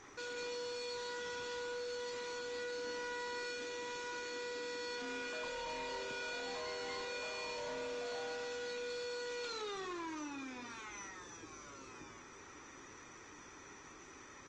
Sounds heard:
phone ringing, vacuum cleaner